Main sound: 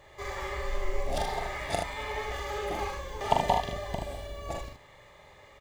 mosquito